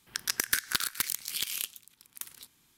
Bone break/crack 1
Made with and egg :D
break, cracking, fracture, bones, bone, fight, crack, breaking, combat